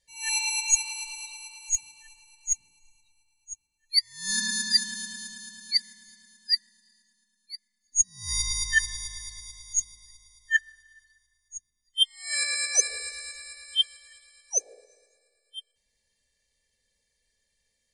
Alien Birds singing in a summer forest of Zeta 2 Reticulum 4 - Home Planet of the Greys with Earth-like atmosphere and nature. Another seamless ambient loop I made back in 2013 with Alien Artifact.
Some inspirational and detailed information on the Zeta Reticuli Home System of the Greys which I found on the net:
alien, alien-artifact, ambience, ambient, atmosphere, birds, forest, loop, sci-fi, seamless, space, synth, vst